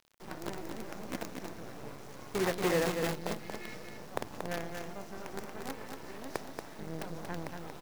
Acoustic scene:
crowded indoor